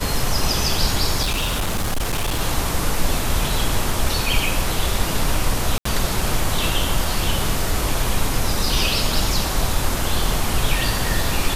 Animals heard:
Chestnut-sided Warbler, Red-eyed Vireo